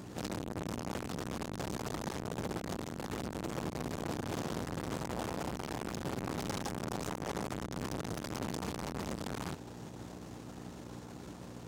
WinterWindThroughDryOakLeavesPlusGeeseDec21st201541hz
Recorded on the shortest day of the year at the edge of a lake where the wind was gusting from the South at 15 to 20 miles an hour. At the beginning you hear some geese in the distance.
This recording was made using my SONY PCM M-10 with it's internal microphones set to level 5 input volume. I actually placed the recorder, carefully, in a crook of some branches in an Oak tree about 5 feet above the ground---very near a big clump of dead and brown oak leaves....this gives you that wonderful sound of the wind hissing through the leaves.